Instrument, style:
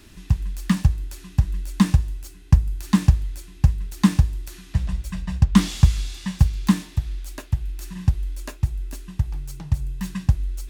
drum kit, afrocuban